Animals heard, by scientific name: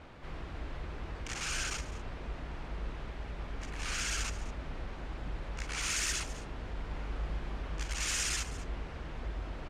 Chorthippus dichrous